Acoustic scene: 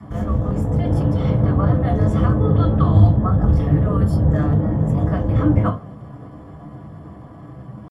car